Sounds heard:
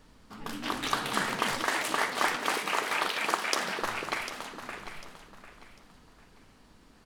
applause, human group actions